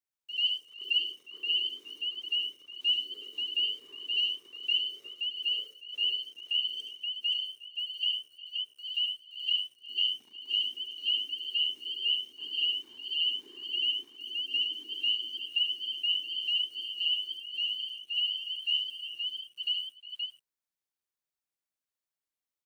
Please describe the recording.
Sample of spring peepers in a small pond. Slight road noise in the background. Recorded with internal Macbook mic using Audacity.